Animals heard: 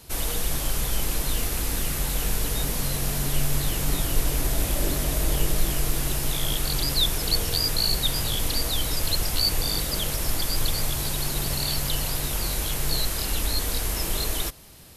Eurasian Skylark